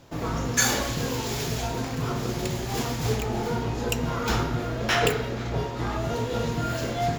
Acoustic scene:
cafe